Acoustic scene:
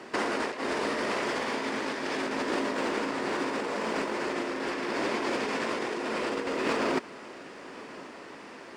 street